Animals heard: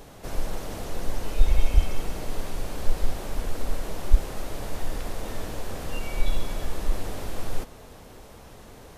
Wood Thrush